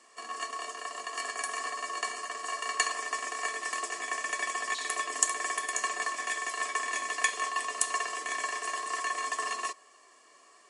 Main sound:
drip